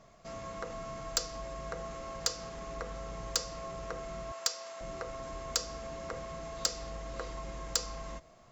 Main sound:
valve